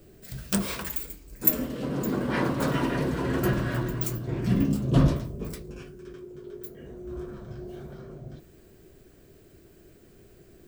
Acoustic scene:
elevator